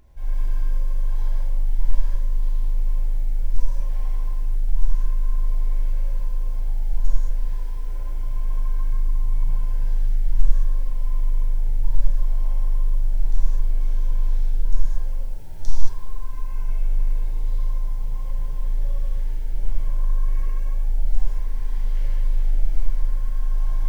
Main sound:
mosquito